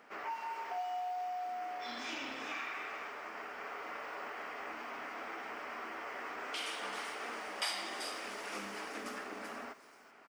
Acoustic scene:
elevator